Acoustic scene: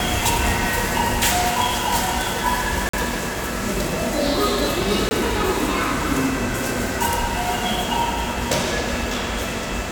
subway station